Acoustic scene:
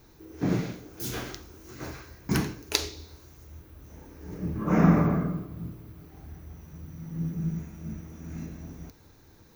elevator